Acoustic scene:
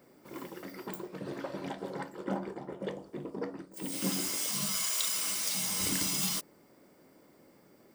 restroom